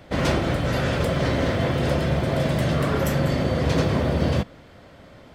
Elevator university2
Lomonosov Moscow State University
inside, open, close, russia, opening, machine, elevator